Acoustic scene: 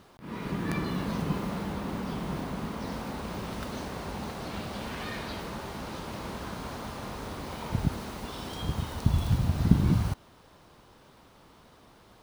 residential area